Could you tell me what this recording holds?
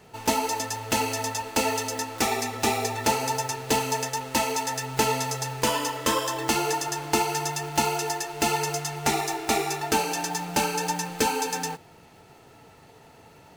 140 BGM Loop, 32 bars signifying conflict
Can be used for battle scenes, news sound tracks
Made in Ableton Live 9, all sounds synthesized using Sylenth1
electronic, loop, music, soundtrack